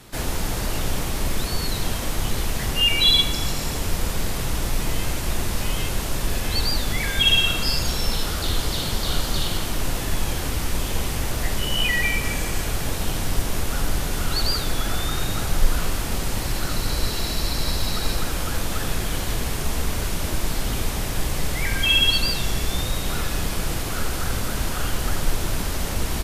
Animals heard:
American Crow, Eastern Wood pewee, Ovenbird, Pine Warbler, Red-breasted Nuthatch, Wood Thrush